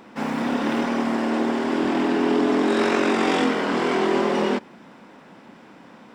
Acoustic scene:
street